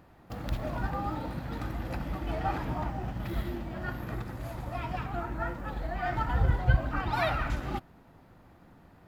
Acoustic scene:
park